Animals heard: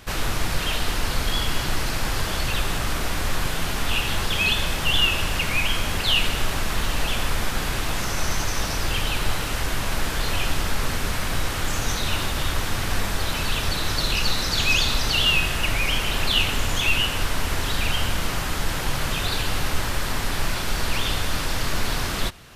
Black-capped Chickadee, Ovenbird, Red-eyed Vireo, Scarlet Tanager